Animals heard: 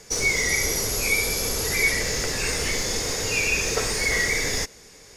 Cinnamon-throated Woodcreeper, White-necked Thrush